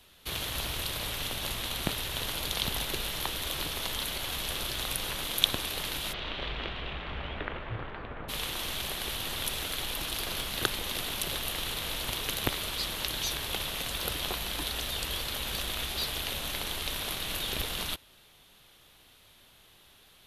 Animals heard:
Hawaii Amakihi